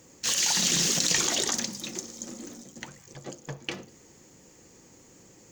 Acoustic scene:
kitchen